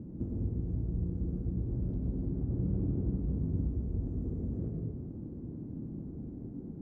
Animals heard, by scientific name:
Chorthippus biguttulus